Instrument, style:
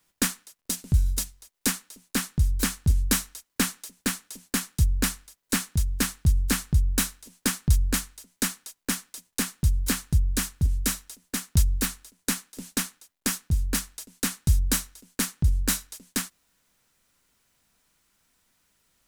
drum kit, neworleans